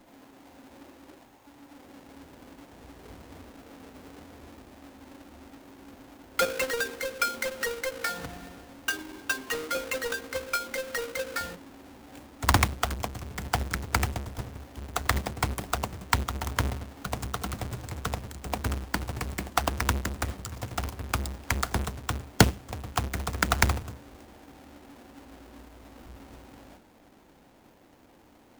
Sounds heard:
keyboard typing, phone ringing